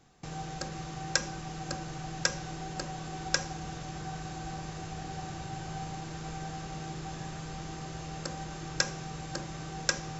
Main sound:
valve